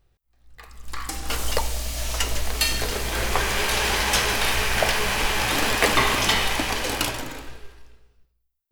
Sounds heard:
frying (food), domestic sounds and home sounds